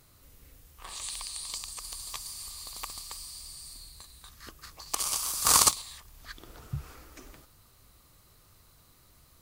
Aerosol can is nearly empty
a sound of an aerosol can that's nearly empty
aerosol, puff, push